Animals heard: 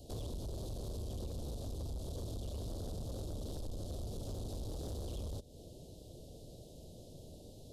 Red-eyed Vireo